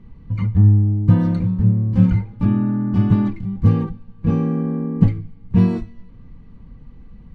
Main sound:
guitar